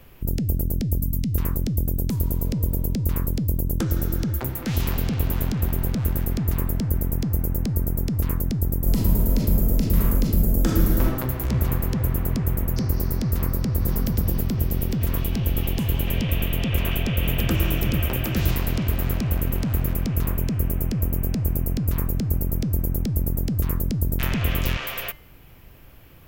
PSYTRANCE loop by kris klavenes
club, PSYTRANCE, trance